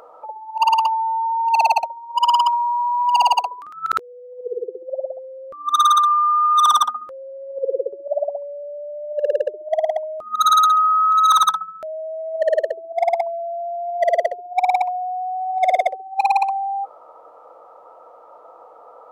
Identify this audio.
The second song is a whistle by introducing a whistle in a mono range. It join a height's progressive variation with a wahwah effect and a repeat. Then i tried to take some elevation by inserting the higher sound pieces where the sinusoidal sound variation was less variating.
This song aims to recreate the whistles of Aliens's Guns like in B Movies.